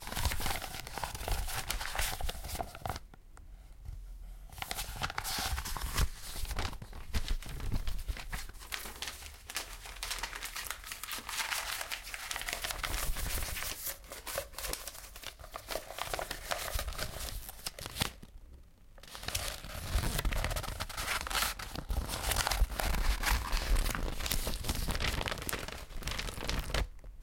PAPER SHUFFLING SCROLL UNROLLING
Unrolling a scroll
paper, scroll, shuffle, unrolling